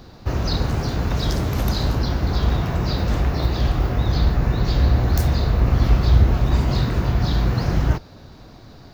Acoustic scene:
park